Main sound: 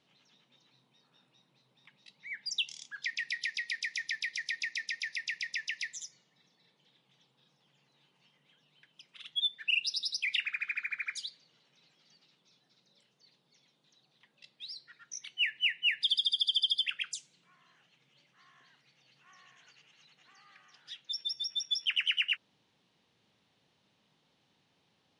bird chirp